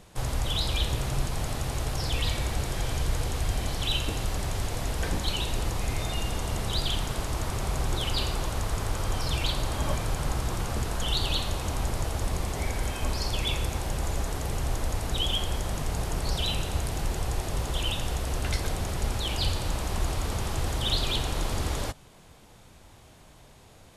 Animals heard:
Red-eyed Vireo, Wood Thrush